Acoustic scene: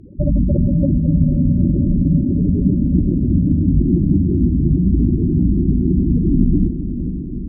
subway